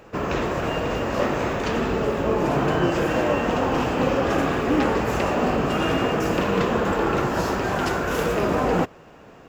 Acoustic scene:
crowded indoor